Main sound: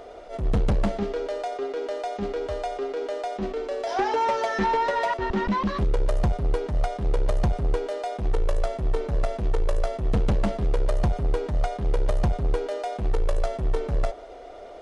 cowbell